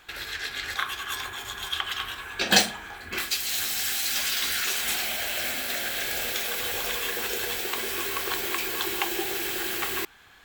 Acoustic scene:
restroom